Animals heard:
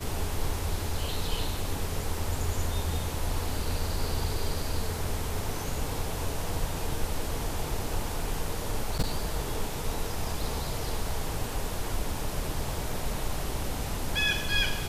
Black-capped Chickadee, Blue Jay, Chestnut-sided Warbler, Eastern Wood pewee, Mourning Warbler, Pine Warbler